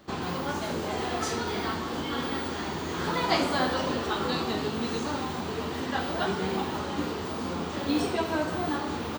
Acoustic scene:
cafe